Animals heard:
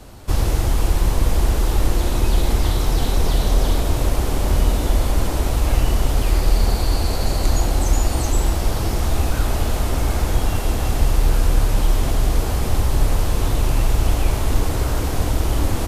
Blackburnian Warbler, Hermit Thrush, Ovenbird, Pine Warbler